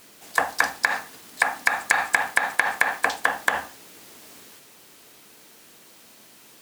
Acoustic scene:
kitchen